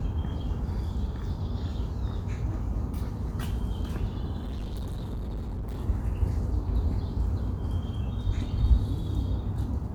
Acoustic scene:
park